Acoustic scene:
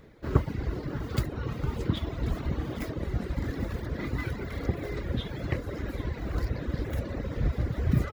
park